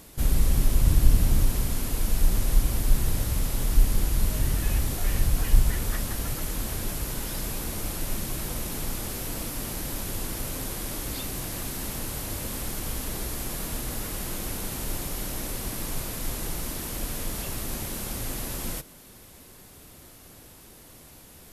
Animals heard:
Hawaii Amakihi, House Finch